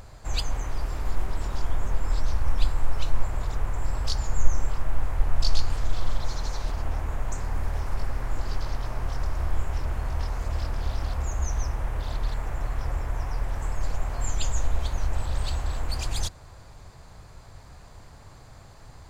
The sound of Sandmartins flying over a meadow. Recorded in August 2009 in Perthshire / Scotland, using 2 AT3031 microphones and an Oade Brother modified FR-2LE recorder.
birds, scotland, sandmartins, engine, field-recording